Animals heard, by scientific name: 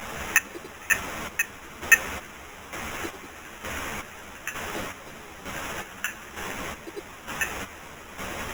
Boana bischoffi, Sphaenorhynchus surdus